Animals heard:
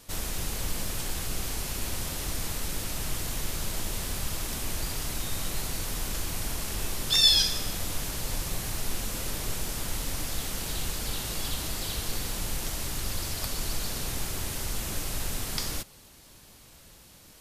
Blue Jay, Chestnut-sided Warbler, Eastern Wood pewee, Ovenbird